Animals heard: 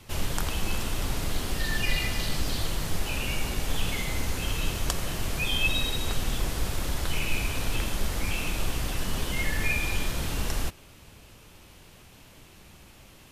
American Robin, Ovenbird, Wood Thrush